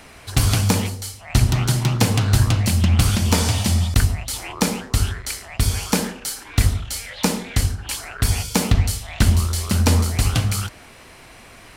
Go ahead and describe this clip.
Frog Jam 92bpm
I created these perfect loops using my Yamaha PSR463 Synthesizer, my ZoomR8 portable Studio, and Audacity.I created these perfect loops using my Yamaha PSR463 Synthesizer, my ZoomR8 portable Studio, and Audacity.I created these perfect loops using my Yamaha PSR463 Synthesizer, my ZoomR8 portable Studio, and Audacity.
bass, beats, bpm, drums, dubstep, groove, guitar, Loop, music, pop, rock, synthesizer